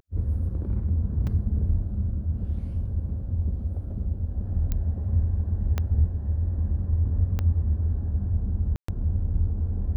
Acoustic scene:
car